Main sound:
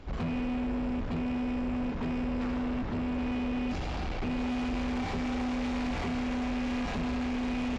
slide rail